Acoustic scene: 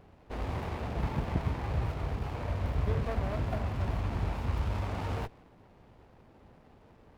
residential area